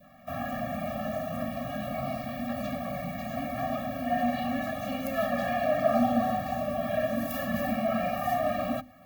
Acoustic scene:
crowded indoor